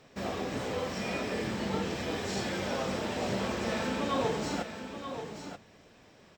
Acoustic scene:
cafe